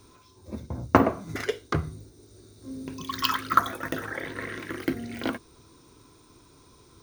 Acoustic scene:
kitchen